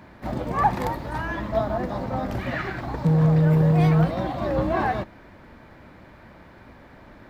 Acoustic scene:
park